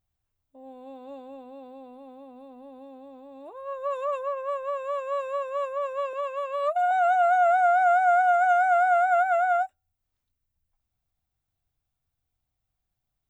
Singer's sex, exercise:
female, long tones